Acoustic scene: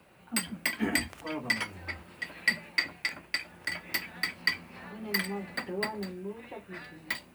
restaurant